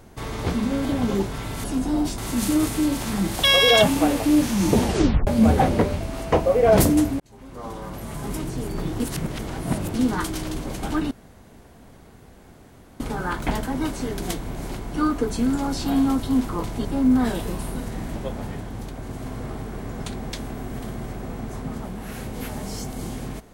Japan Kyoto Busride
In Kyoto, November 2016. A bus ride. No talking people. A heavy, rumbling, shaking bus ride. Speaker announcements can be heard as well.
Recorded with Zoom H2N Handy recorder in MS Stereo.